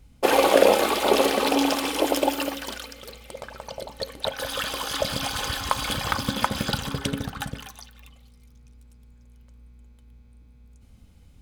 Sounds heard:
toilet flush, domestic sounds and home sounds